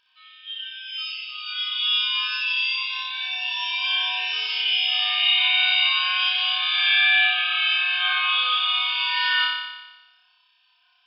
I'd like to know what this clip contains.
scream conv plst spear1
high, chimes, processed, ligeti, pitched, fx